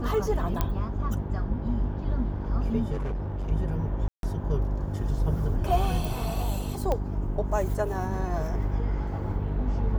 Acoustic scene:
car